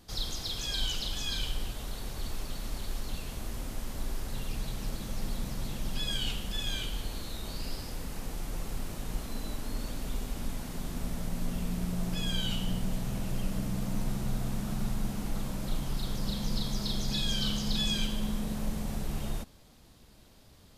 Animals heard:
Black-throated Blue Warbler, Black-throated Green Warbler, Blue Jay, Ovenbird